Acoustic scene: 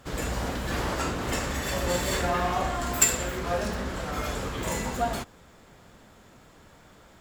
restaurant